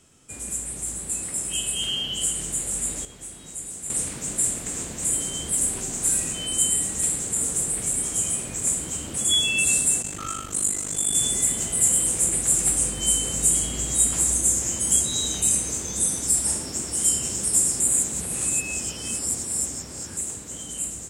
cr cloud forest 01
An ambient field recording in the Monteverde Cloud Forest Reserve. Lots of birds and rain and general cloud forest sounds. Recorded with a pair of AT4021 mics into a modified Marantz PMD661 and edited with Reason.
nature, birds, ambient, field-recording, animals, forest, costa-rica, outside, birdsong, wind, tropical